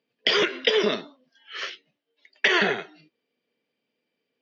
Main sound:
cough